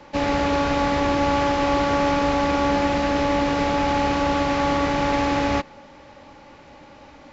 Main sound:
fan